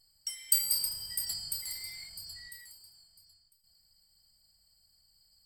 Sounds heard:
glass